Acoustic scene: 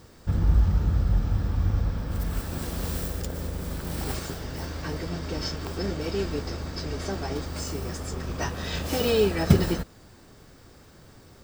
car